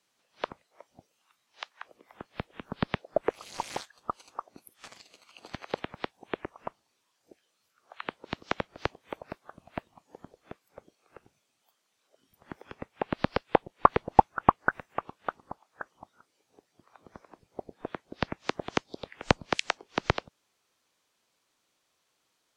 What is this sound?
Bats in Coldfall Wood
Bats recorded at 45 KHz.
Bats, Nature, location-recording